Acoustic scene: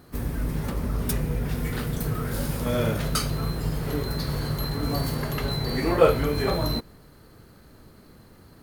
restaurant